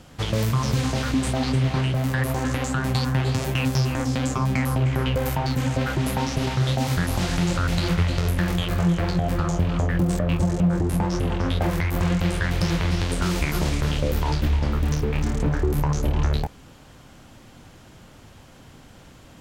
Tense Loop
Fitting for a tense scene, chase scene or action scene.
Made in FL Studio using tweaked Arps.
149 BPM
ambience, unnerving, high-quality, horror, tense, dark, loop